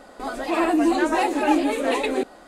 Sound belongs to a sample pack of several human produced sounds that I mixed into a "song".
laugh, laughter, mixing-humans